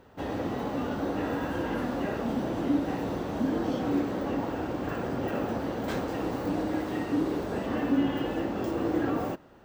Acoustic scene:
subway station